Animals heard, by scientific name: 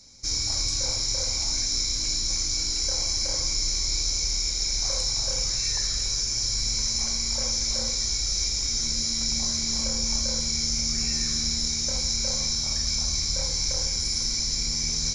Boana lundii